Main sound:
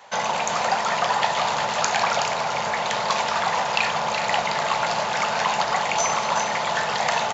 pump